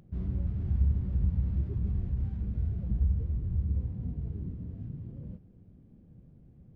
Space ambience: passenger, muffled talking, hushed, whisper, sad, atmospheric, screaming. Hard impact sounds, soft, dark tone. Recorded and mastered through audio software, no factory samples. Made as an experiment into sound design, here is the result. Recorded in Ireland.
Made by Michaelsoundfx. (MSFX)